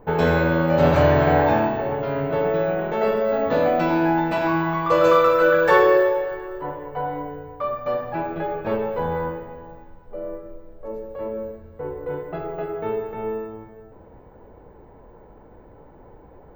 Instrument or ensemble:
solo piano